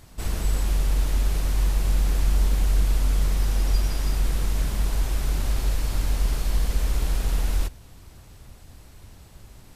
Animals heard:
Dark-eyed Junco, Golden-crowned Kinglet, Yellow-rumped Warbler